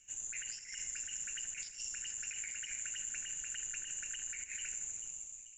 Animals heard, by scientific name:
Dendropsophus minutus, Leptodactylus podicipinus, Pithecopus azureus